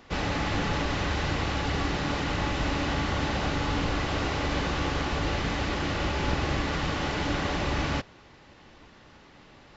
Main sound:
fan